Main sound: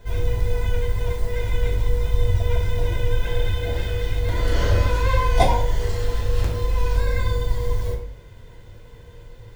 mosquito